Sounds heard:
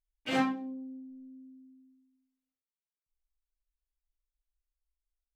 bowed string instrument, musical instrument, music